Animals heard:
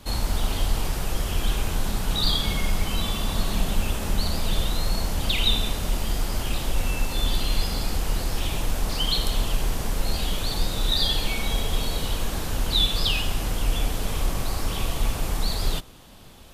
Blue-headed Vireo, Eastern Wood pewee, Hermit Thrush, Red-eyed Vireo